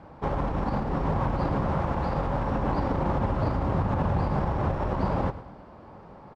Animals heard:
unidentified bird